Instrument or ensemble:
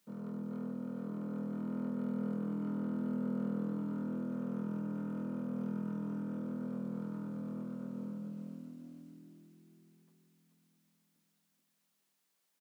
contrabass